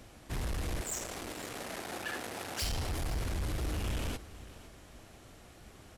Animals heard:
American Robin, Red-eyed Vireo